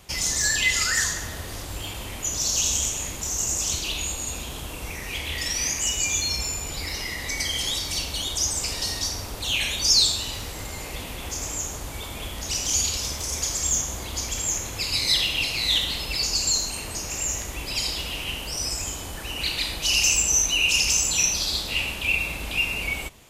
birds unprocessed
Complete backyard recording of a blackbird, unprocessed.
ambient, backyard, bird, birds, blackbird, field-recording